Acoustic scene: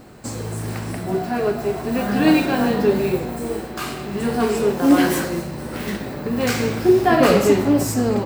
cafe